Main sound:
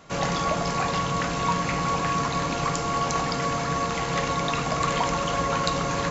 pump